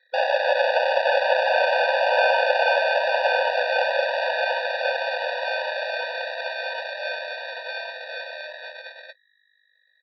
Horror dark sound 1
Effect sound made out with propellerhead edition 5.
Free use, make me know if you use it.